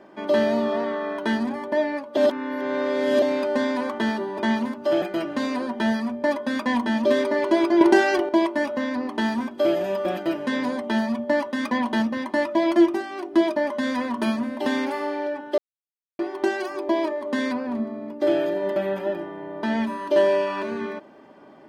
Veena Recording
A live recording of a student playing a veena during a high school variety show using cheep guitar pick-up, Countryman type 10 DI into a Allen & Heath iLive, recorded on a Tascam DR-40.
ethnic, India, instrument, live, music, recording, song, string, veena